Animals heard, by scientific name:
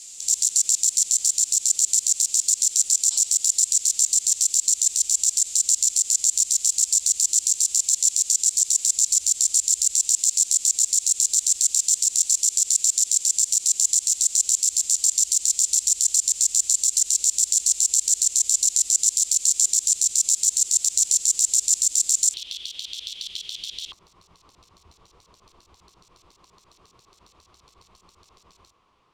Rhacocleis baccettii